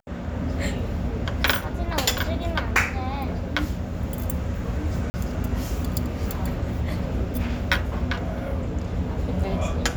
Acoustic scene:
restaurant